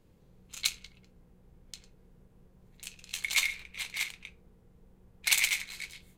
Shaking and opening a pill bottle